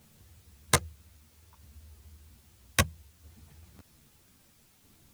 pressing hard button